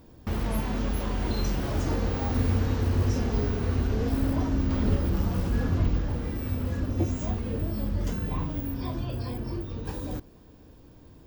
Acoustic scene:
bus